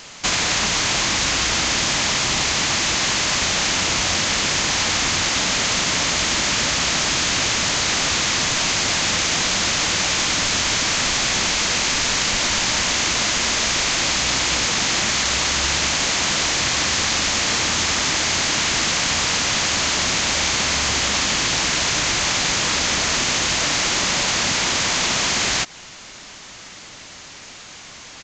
park waterfall tokyo2
A recording of a big waterfall at Sugiyama Park in Nakano, Tokyo.
background, city-park, cityscape, fountain, japan, park, waterfall